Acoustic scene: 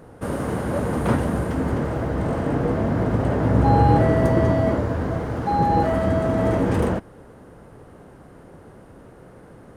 bus